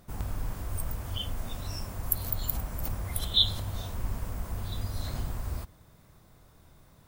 Stable Noises- Birds and Horses Neighing
Barn recording of several horses vocalizing, with birds in the background. Recorded with a TASCOM DR-5.
barn, birds, Horse, horses, neigh, nicker, snort, stable, whinny